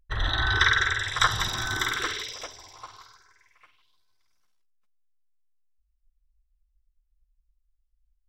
Tempo synced resonant mechanic impulse with a fast delay. Panned from the right to the left. Very processed.
impulse, mechanic, metal, sync